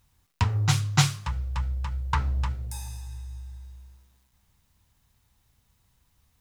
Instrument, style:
drum kit, soul